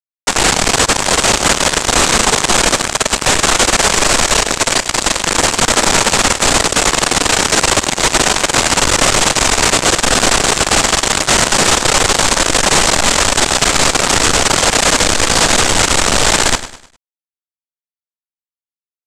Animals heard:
Black-throated Green Warbler